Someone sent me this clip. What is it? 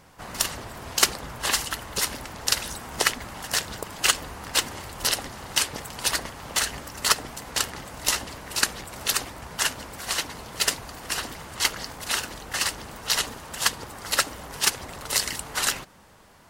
Footsteps, Muddy, D
Raw audio of footsteps in some squelchy mud.
An example of how you might credit is by putting this in the description/credits:
foot, footstep, footsteps, mud, muddy, squelch, squidgy, step, steps, watery